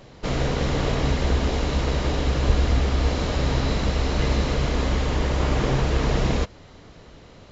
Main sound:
fan